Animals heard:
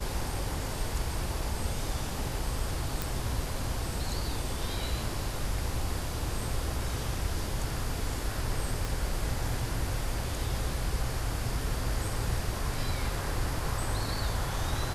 Eastern Wood-Pewee